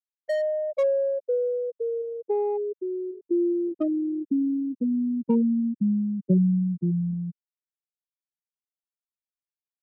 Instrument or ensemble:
electric guitar